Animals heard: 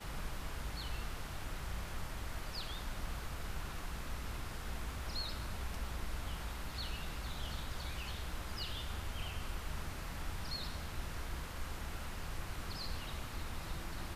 Blue-headed Vireo, Ovenbird, Scarlet Tanager